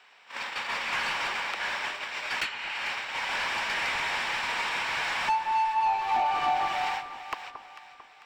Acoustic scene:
elevator